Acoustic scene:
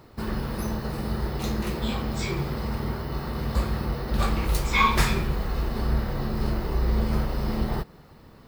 elevator